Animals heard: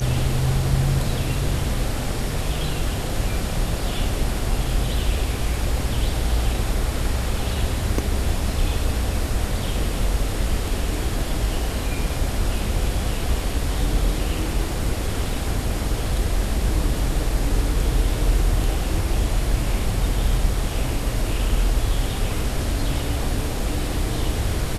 Red-eyed Vireo